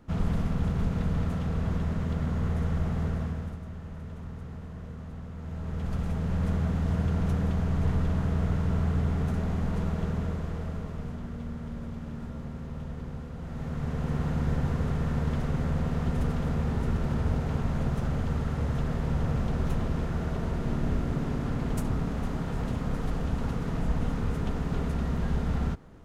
Thailand truck van int driving consistent fast speed boomy tone
Thailand, driving, truck, int, van, fast, field-recording